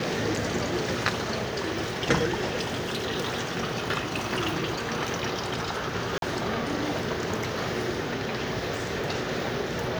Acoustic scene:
residential area